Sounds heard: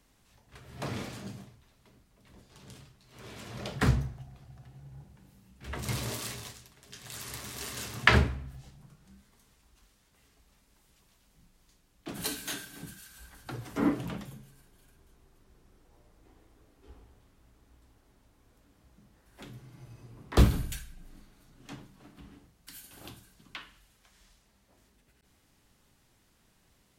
wardrobe drawer open close, window open close